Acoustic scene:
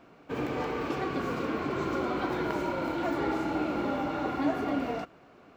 subway station